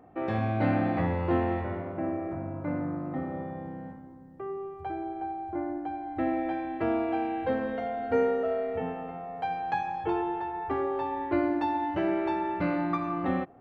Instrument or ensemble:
solo piano